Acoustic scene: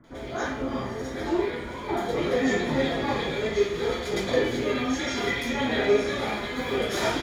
crowded indoor